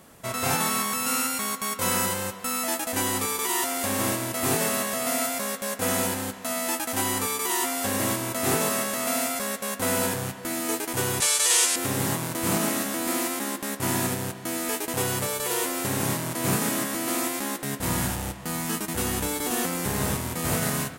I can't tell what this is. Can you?
A short buzzing melody reminiscent of oldschool videogames that starts out low and grating then gets higher and thinner.
synth-loop, atari, 8-bit, videogames, melody, lo-fi, synth-melody, noisy, noisy-melody, gamesounds, noise, videogame, loop